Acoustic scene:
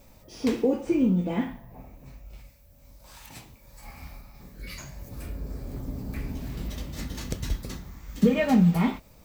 elevator